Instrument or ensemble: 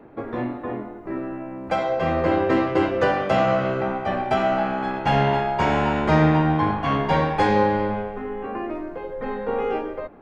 solo piano